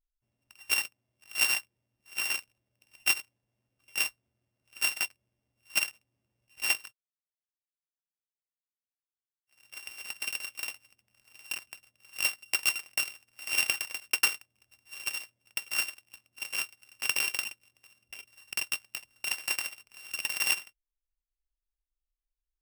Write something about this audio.
Me juggling and fooling around with a handful of coins. At the beginning inside a purse, then directly in my hands.
Recorded with a Rode NT1000 through a Focusrite Saffire.